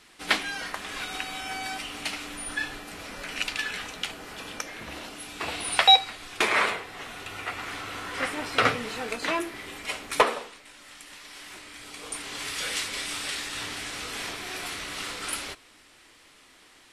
cash desk in Lidl 180910
18.09.2010: about 20.30 in Lidl supermarket on Fabryczna street in Poznan. The sound event of paying for shopping. Audible are: beeping of light pen, voice of cashier, packing of shopping